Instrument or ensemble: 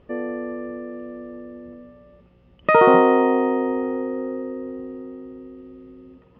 electric guitar